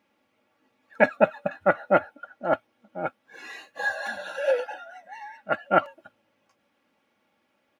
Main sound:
laughter